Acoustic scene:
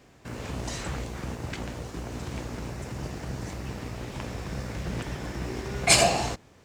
residential area